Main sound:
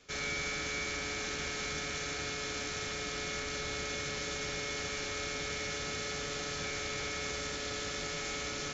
pump